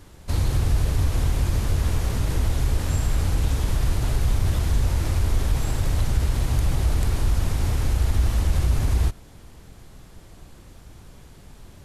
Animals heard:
unidentified bird